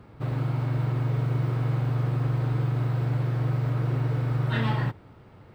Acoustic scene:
elevator